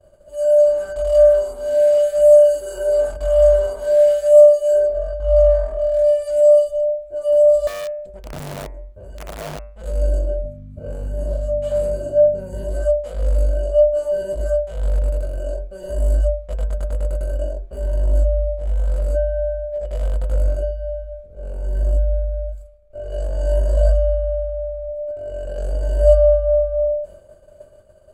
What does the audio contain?
bohemia glass glasses wine flute violin jangle tinkle clank cling clang clink chink ring